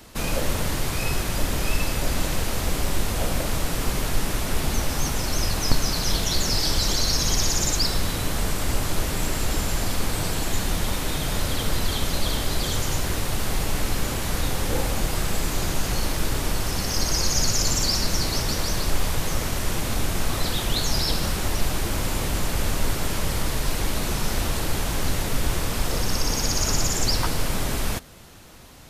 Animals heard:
American Robin, Black-capped Chickadee, Magnolia Warbler, Nashville Warbler, Northern Parula, Ovenbird